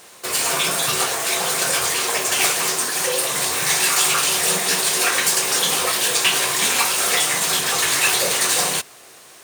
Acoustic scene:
restroom